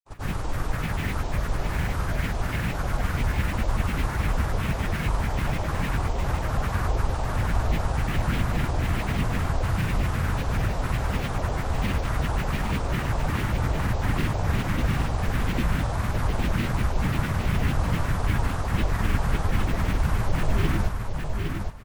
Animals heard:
Canada Goose